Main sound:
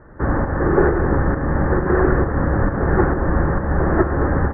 slide rail